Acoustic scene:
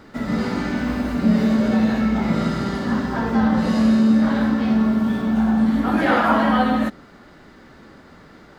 crowded indoor